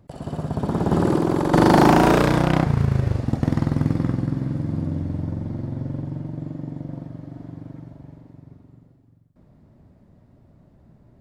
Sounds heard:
motorcycle, motor vehicle (road), vehicle